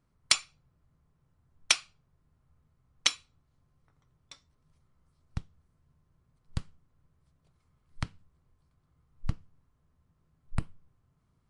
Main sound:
hammer